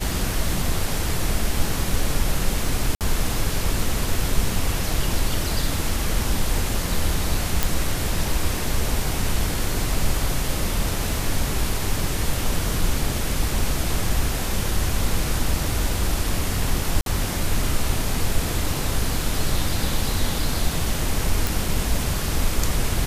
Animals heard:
Ovenbird